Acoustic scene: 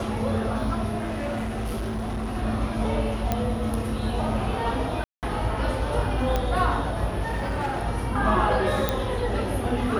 cafe